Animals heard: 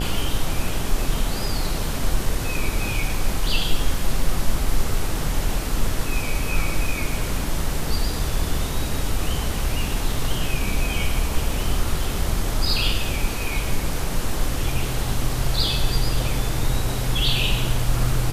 Eastern Wood pewee, Red-eyed Vireo, Scarlet Tanager, Tufted Titmouse